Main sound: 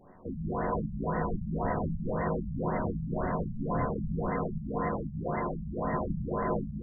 fan